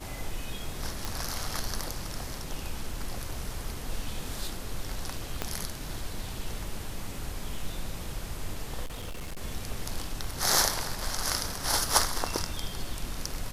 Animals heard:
Hermit Thrush, Red-eyed Vireo